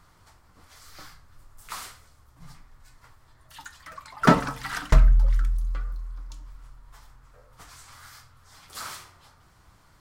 tlf-water scoops 01
Scooping water with a metal can